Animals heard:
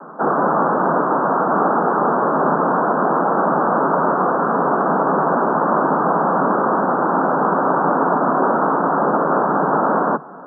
Black-throated Green Warbler, Ovenbird